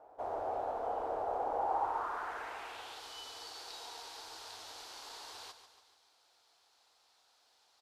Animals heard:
Hermit Thrush